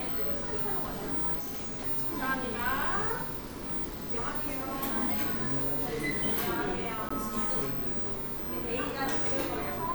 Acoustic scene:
cafe